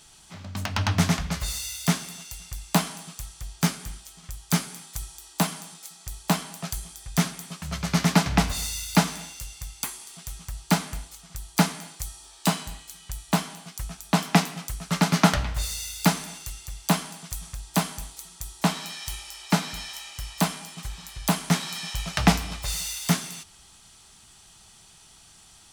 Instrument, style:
drum kit, rock